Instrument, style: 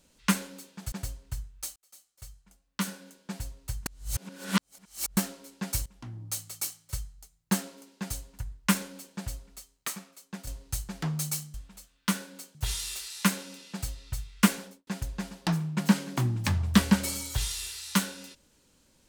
drum kit, neworleans